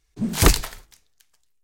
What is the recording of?
Chop Off Head With Axe
Made this for a play. Someone off-stage lost their head.